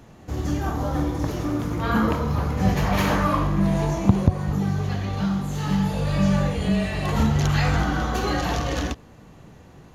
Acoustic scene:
cafe